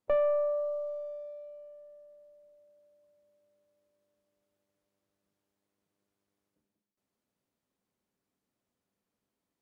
My Wurlitzer 200a Sampled thru a Lundal Transformer and a real Tube Preamp. The Piano is in good condition and not bad tuned (You still can retune 3 or 4 Samples a little bit).I Sampled the Piano so that use it live on my Korg Microsample (so I also made a "msmpl_bank")